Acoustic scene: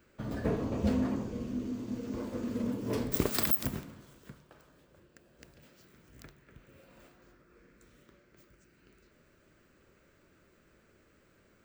elevator